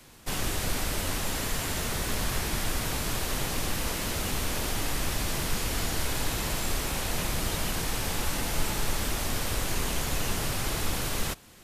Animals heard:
Golden-crowned Kinglet